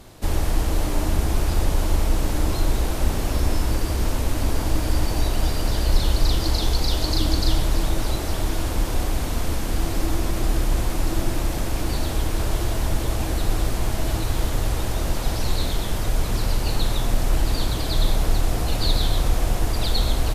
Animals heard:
American Goldfinch, Black-throated Green Warbler, Ovenbird